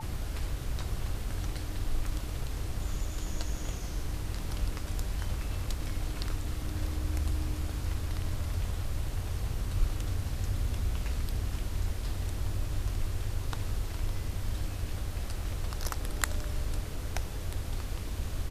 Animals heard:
Black-capped Chickadee, Hermit Thrush